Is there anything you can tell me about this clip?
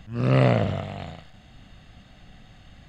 Recorded and edited for a zombie flash game.